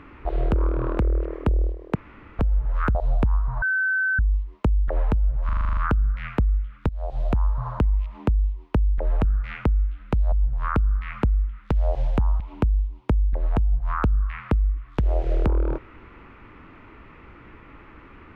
Was messing around in Logic today and came up with this little 16-bar loop. Bassline is made with NI Razor synth (excellent piece of software!).
I can elaborate on this beat, give you any samples or variations if you want. Just send me a PM and I'll do my best!